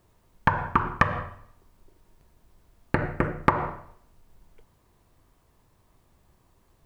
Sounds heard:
knock, door, domestic sounds and home sounds